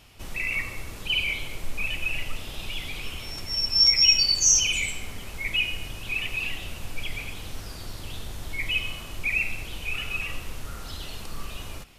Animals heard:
American Crow, American Robin, Black-throated Green Warbler, Blackburnian Warbler, Red-eyed Vireo, Red-winged Blackbird